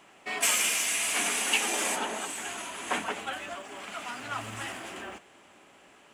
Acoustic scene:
bus